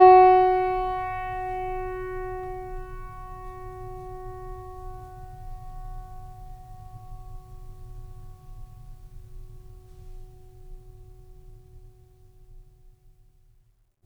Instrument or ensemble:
grand piano